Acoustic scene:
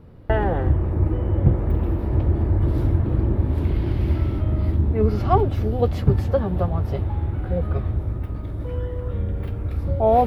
car